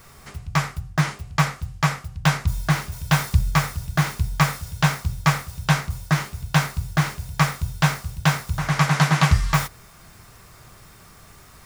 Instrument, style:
drum kit, punk